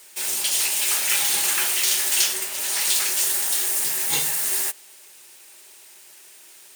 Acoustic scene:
restroom